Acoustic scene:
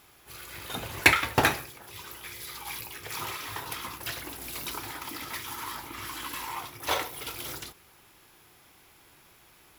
kitchen